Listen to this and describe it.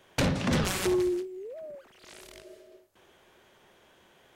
Electrified percussion short cataclysm